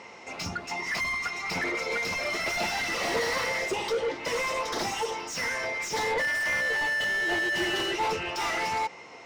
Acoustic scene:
car